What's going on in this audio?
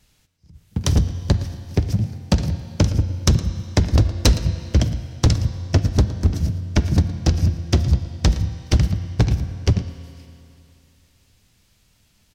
pasos plástico
dar pasos en un plastico con pies descalzos